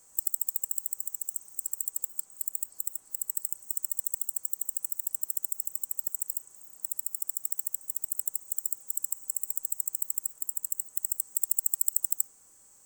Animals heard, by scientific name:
Decticus albifrons